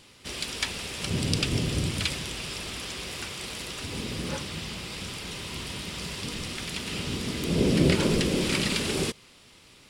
Engine 11 Part 1 Heavy Thunder Storm Coming 060605
Part 1 of 3 Thunderstorm Approaching 6:59
field-recording, nature, open-space, rain, storm, thunder